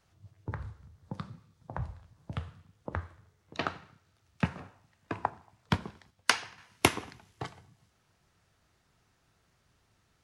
Recording of footsteps on a wooden floor, wearing shoes (Sneaky Petes). I walk from a solid wood floor to a corridor, up a short flight of stairs to another room with a laminated wood floor, then back to the first room. The ambiance changes slightly in the different rooms. I used an SM58 and an iRig Pro on an iPad using Garageband and mastered in Cubase.